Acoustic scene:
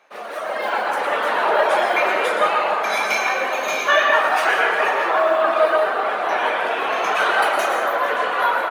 crowded indoor